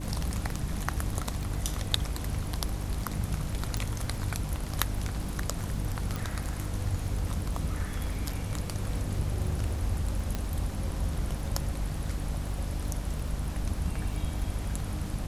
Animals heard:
Red-bellied Woodpecker, Wood Thrush